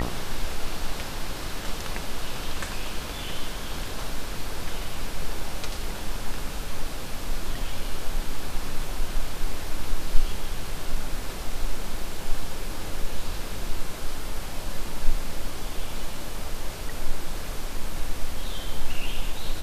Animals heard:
Scarlet Tanager